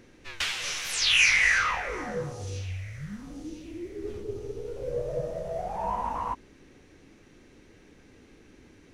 NOISE JUNO106&SX700 Stereo
synthesizer (juno106) noise with effects